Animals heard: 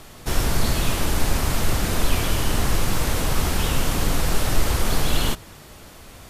Hermit Thrush, Red-eyed Vireo